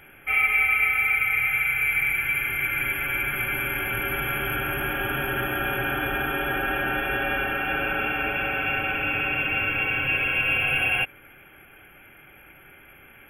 A dark and scary granular manipulation soundscape.
eerie, ringing, ambient, scary, soundscape, sound-design